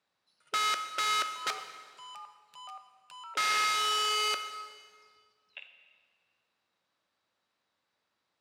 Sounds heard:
telephone, alarm